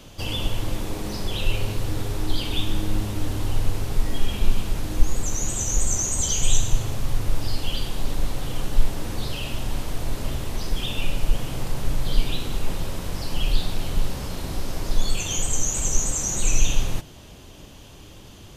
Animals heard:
Black-and-white Warbler, Ovenbird, Red-eyed Vireo